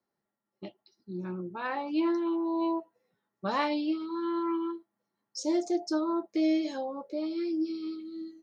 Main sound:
sigh